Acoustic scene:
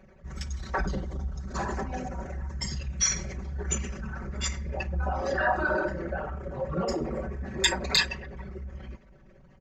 crowded indoor